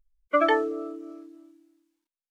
Vintage Alert Notification 2 6
Synthetized using a vintage Yamaha PSR-36 keyboard.
Processed in DAW with various effects and sound design techniques.
Alert, Digital, Error, High, Low, Off, PSR36, Reward, Sound, Synth